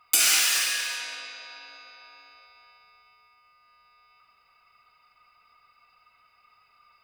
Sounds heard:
hi-hat, cymbal, percussion, musical instrument, music